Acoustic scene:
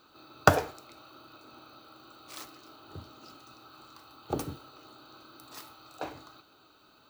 kitchen